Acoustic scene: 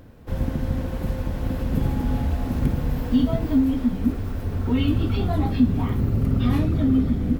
bus